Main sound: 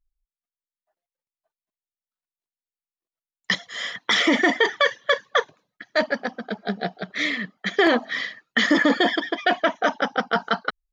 laughter